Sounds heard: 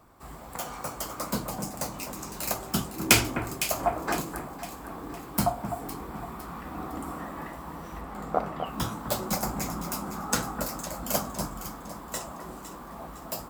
keyboard typing